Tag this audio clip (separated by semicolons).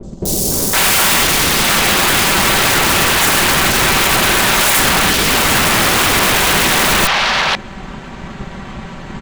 PAISAJE-SONORO; SOUNDSCAPE; VECTORES-SONOROS